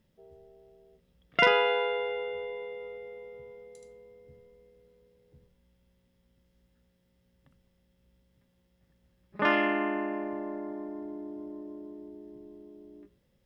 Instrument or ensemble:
electric guitar